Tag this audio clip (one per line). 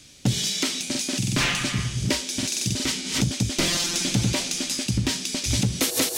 amen
beat
dnb
loop